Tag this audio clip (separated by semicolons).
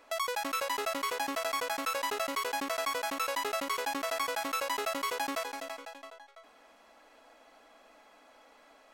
atmosphere; loop; drum; dance; beat; electro; effect; electronic; techno; trance; music; rave; bass; sound; club; house; layers